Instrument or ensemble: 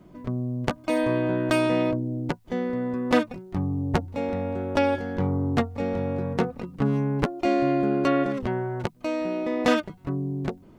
acoustic guitar